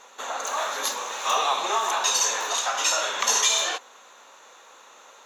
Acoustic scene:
restaurant